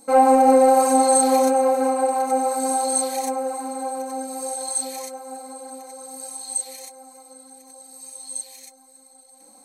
A very dark and brooding multi-sampled synth pad. Evolving and spacey. Each file is named with the root note you should use in a sampler.
dark, granular, multi-sample, ambient, multisample, synth